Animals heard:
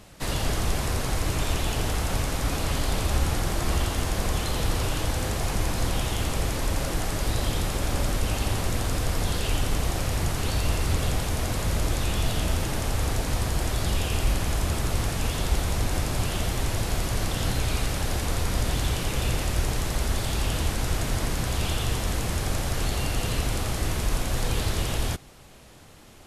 Red-eyed Vireo